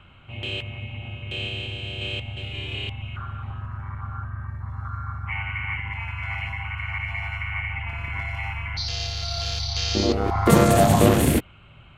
Digitally stretched synthesised phrase transformed into series of explosion-like and rattling sounds. Created with speach synth, sampler and reverberator.